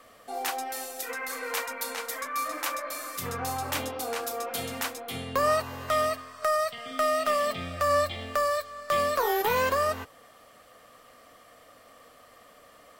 A sound I created in Garage Band I originally intended to use as a podcast intro... I suppose it could also work at the beginning of a pop song or something as well. It includes some synth, guitar, processed vocal sounds, percussion, and a panther growl.